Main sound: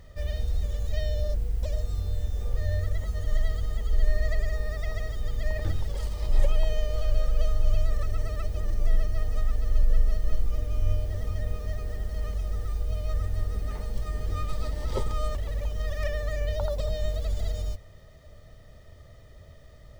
mosquito